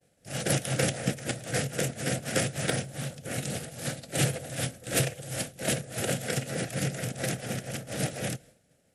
Box of Cheez-its